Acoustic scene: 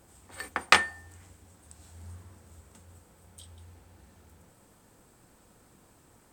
kitchen